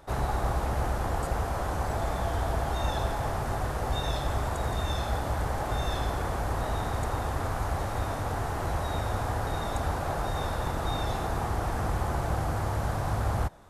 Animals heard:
Blue Jay